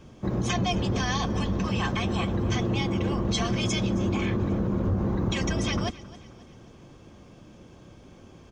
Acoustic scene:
car